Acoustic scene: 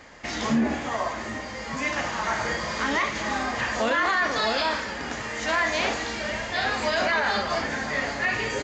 cafe